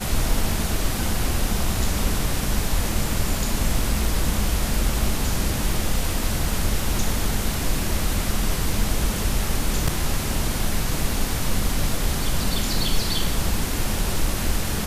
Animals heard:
Golden-crowned Kinglet, Ovenbird